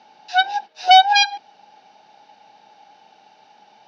Honk! (Vintage Bicycle Horn)
A vintage bicycle horn. Recorded with mobile phone.